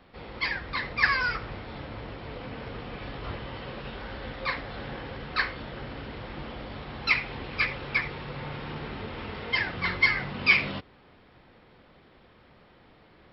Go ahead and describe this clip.
crow bird
**USE MY SAMPLES FREELY BUT
sounds, animal, bird